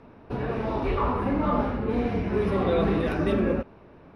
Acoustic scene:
crowded indoor